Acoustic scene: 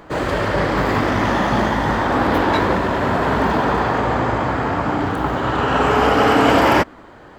street